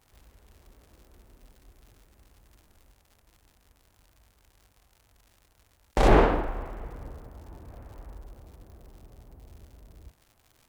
Kaksi kaikuvaa laukausta etäällä. (Obuhff, 305 mm, venäläinen tykki, vm 1911-1915).
Paikka/Place: Suomi / Finland / Helsinki, Kuivasaari
Aika/Date: 06.12.1997